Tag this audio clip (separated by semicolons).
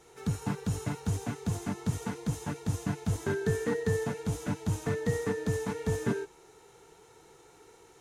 gamedev; indiedev; videogames; gaming; videogame